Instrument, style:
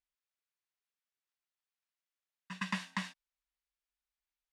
drum kit, rock